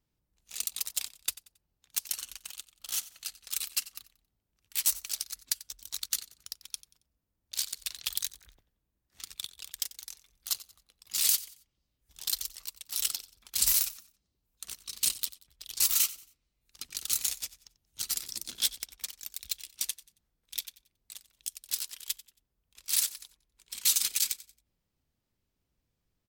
props cutlery subtle handling noises of bunch of forks mono 8040
This sound effect was recorded with high quality sound equipment and comes from a sound library called Props Box which is pack of 169 high quality audio files with a total length of 292 minutes. In this library you'll find different foley recordings.
effect, forks, fork, cutlery, foley, noise, props, sounddesign, handle, sound, tape, prop, metal, design, handling, duct